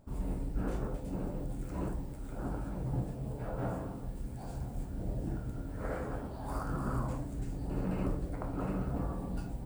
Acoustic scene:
elevator